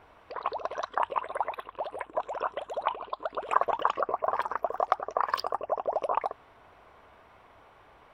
bubbles thru straw
thru, bubbles